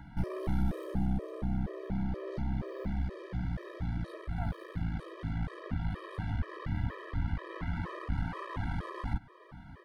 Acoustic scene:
street